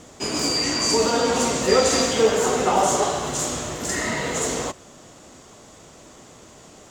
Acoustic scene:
subway station